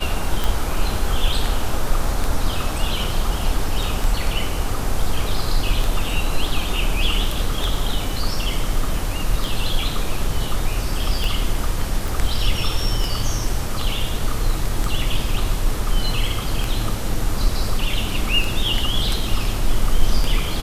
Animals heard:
Black-throated Green Warbler, Eastern Wood pewee, Red-eyed Vireo, Scarlet Tanager